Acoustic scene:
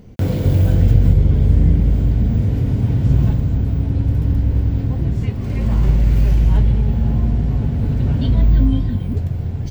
bus